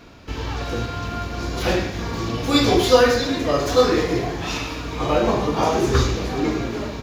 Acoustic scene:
restaurant